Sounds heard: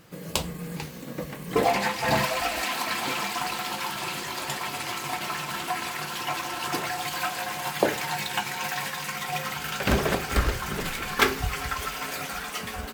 footsteps, toilet flushing, window open close